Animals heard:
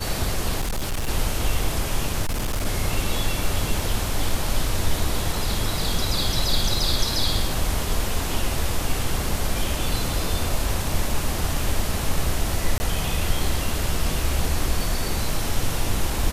Black-throated Green Warbler, Hermit Thrush, Ovenbird